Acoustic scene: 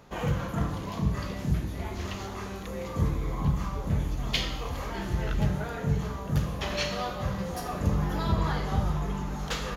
cafe